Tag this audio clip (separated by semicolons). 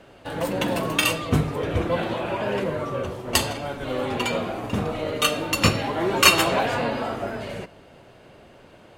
ambient; ambience; vessels; soundscape; cafe; people; cash; lunch; cafeteria